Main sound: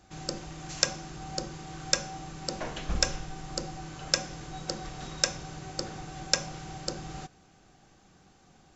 valve